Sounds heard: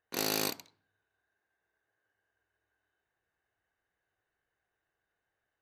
tools